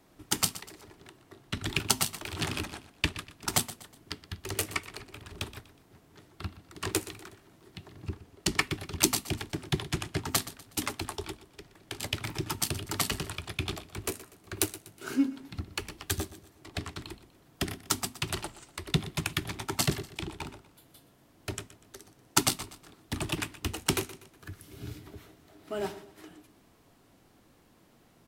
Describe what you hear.
clavier mécanique
Mecanic Keyboard recorded with a TBones SC 440
clic, computer, keyboard, mecanic, SF, tech, technologie